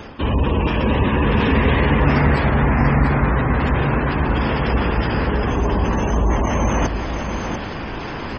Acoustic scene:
street